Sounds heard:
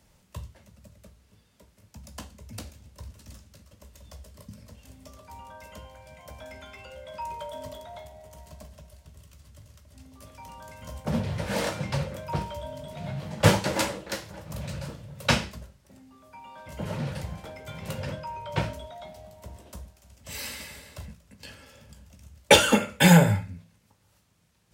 keyboard typing, phone ringing, wardrobe drawer open close